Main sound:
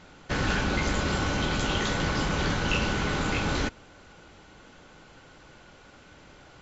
pump